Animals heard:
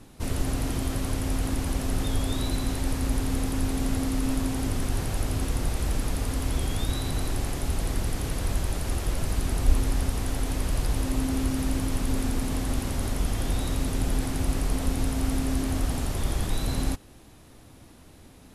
Eastern Wood-Pewee